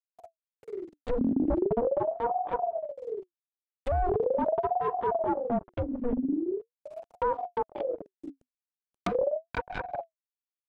Woman Evil Laughing
girl, creepy, multiple, laughing, evil, maniacal